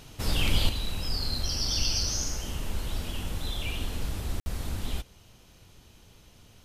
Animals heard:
Black-throated Blue Warbler, Red-eyed Vireo